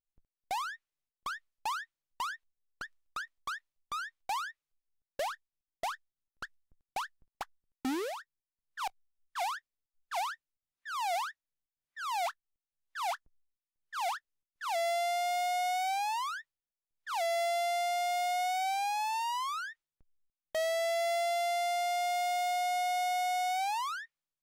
cartoon bounce synth pitch bend
Pitch bend sounds recorded on an analog mono synthesizer to simulate jump 'round' sounds in classic video games and animations.